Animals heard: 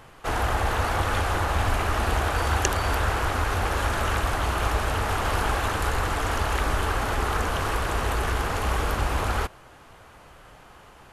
Blue Jay